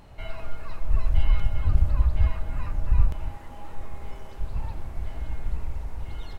Palatino with background music
Inside the Palatino’s gardens we had a relaxed walking where we could find nice views and sounds. This one with a background choir music comin’ from the city.
Dentro de los jardines del Palatino nos relajamos paseando y encontramos bonitas vistas y sonidos. El que aquí escuchamos tiene un coro musical de fondo que llega desde la ciudad.
Recorder: TASCAM DR40
Internal mics
Ambiente, Background, Birds, City, dr40, Field-recording, Garden, handheld-recorder, Jardines, Landscape, Music, Palatino, Roma, Rome, tascam, travel